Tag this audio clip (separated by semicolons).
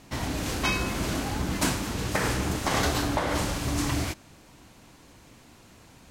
Bangkok; market; motorcycles; field-recording; Thailand; morning; activity